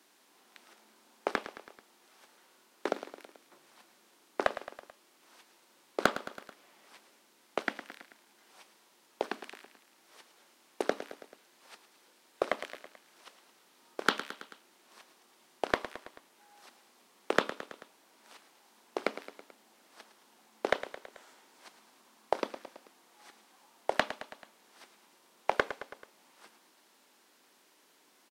Footsteps, Sneakers, Tile, Slow
Hard-soled sneakers on a tile floor with a slow pace. Recorded using a Shure SM58 microphone.